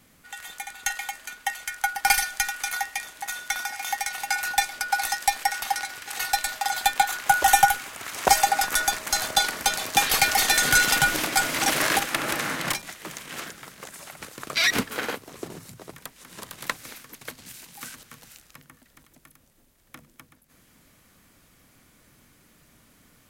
Pororeki ja kello, tulo / Reindeer, sledge, sleigh-bell, approaching at a trot in a frost with the bell clanging, stopping, big freeze
Poro ja reki lähestyy ravia ja pysähtyy kohdalle kovassa pakkasessa kello soiden.
Paikka/Place: Suomi / Finland / Inari, Lisma
Aika/Date: 13.01.1977
Aisakello, Christmas, Field-Recording, Finland, Finnish-Broadcasting-Company, Freeze, Frost, Joulu, Lapland, Lappi, Lumi, Pakkanen, Sleigh-Bell, Snow, Soundfx, Suomi, Talvi, Tehosteet, Winter, Yle, Yleisradio